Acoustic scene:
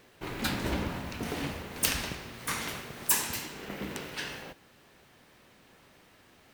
elevator